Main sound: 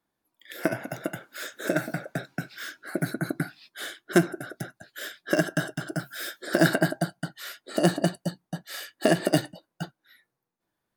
laughter